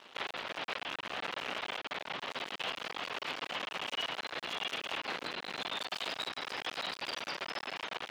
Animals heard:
Blackburnian Warbler, Hermit Thrush, Red-eyed Vireo, Winter Wren